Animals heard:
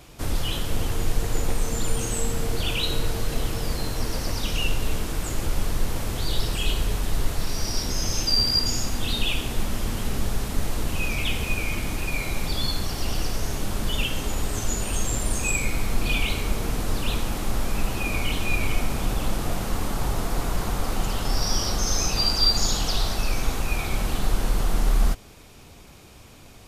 Black-throated Blue Warbler, Black-throated Green Warbler, Blackburnian Warbler, Ovenbird, Red-eyed Vireo, Scarlet Tanager, Tufted Titmouse